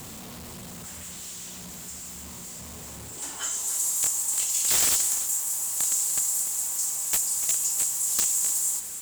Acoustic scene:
restroom